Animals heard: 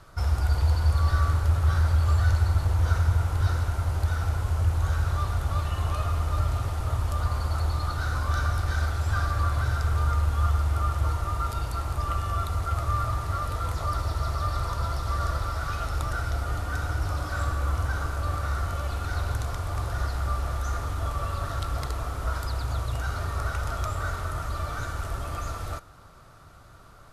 American Crow, American Goldfinch, Canada Goose, Red-winged Blackbird, Swamp Sparrow, Yellow-rumped Warbler